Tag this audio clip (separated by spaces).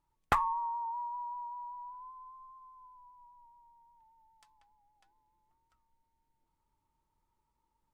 Saw Hand not-bowed slow-attack